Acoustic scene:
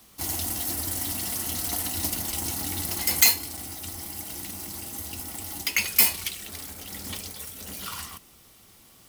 kitchen